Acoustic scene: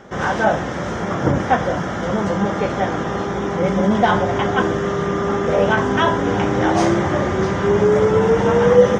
subway